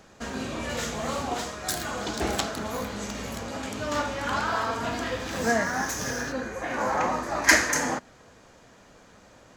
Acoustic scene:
cafe